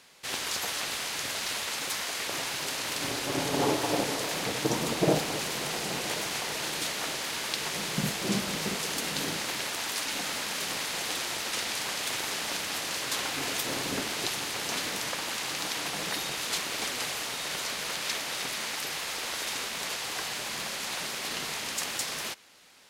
hailstorm 3min
light hail storm in fort collins colorado